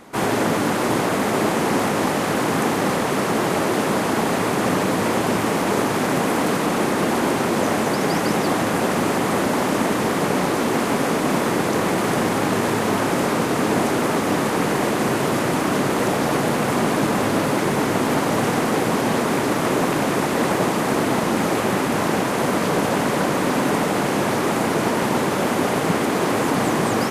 the sound of rushing rapids in a medium-size river
ambience, ambient, birds, field-recording, nature, rapids, river, stream, water